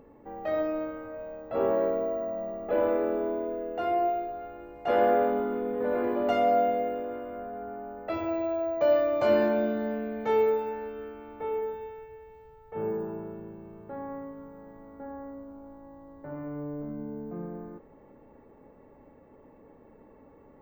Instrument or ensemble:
solo piano